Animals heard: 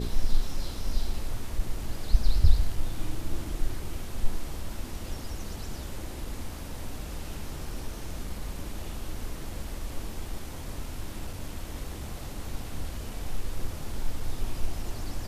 Chestnut-sided Warbler, Mourning Warbler, Ovenbird